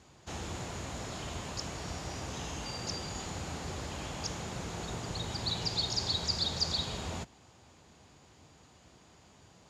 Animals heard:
Black-throated Green Warbler, Ovenbird, Red-eyed Vireo, Unknown Mammal